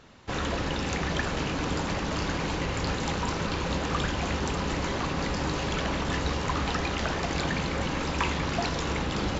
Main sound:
pump